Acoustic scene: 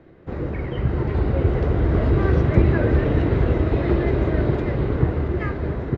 park